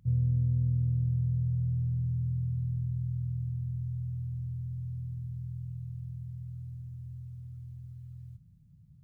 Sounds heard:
guitar, plucked string instrument, musical instrument, music